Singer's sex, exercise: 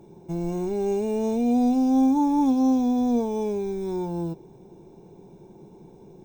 male, scales